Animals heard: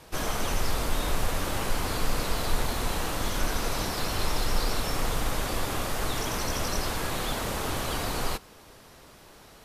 Mountain Chickadee, Yellow-rumped Warbler